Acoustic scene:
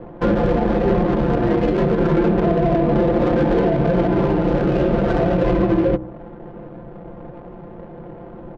crowded indoor